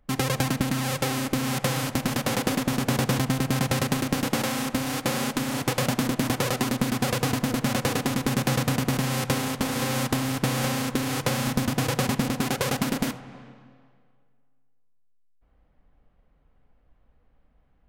Bass loops for LuSH-101